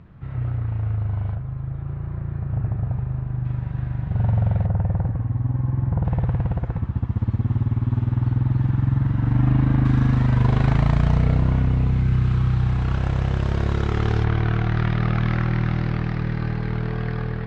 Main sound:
bicycle